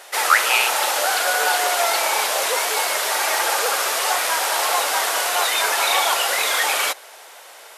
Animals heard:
Southern Fiscal